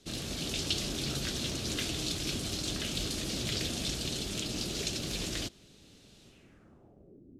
One minute of rain.
weather, raining